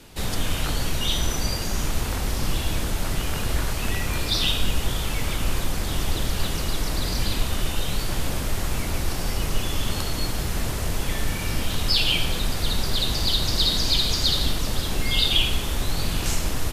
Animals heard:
Black-throated Green Warbler, Eastern Wood pewee, Ovenbird, Red-eyed Vireo, Wood Thrush